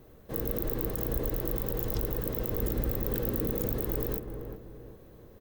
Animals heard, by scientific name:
Vichetia oblongicollis